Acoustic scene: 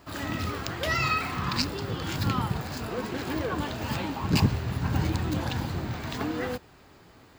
park